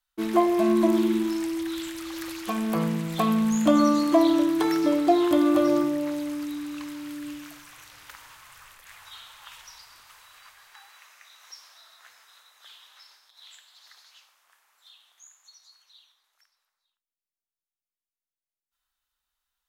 Oriental Garden Intro
An oriental intro track with the sound of birds, water, and music from a shamisen.
shamisen, nature, garden, oriental, birds, meditation, music, calm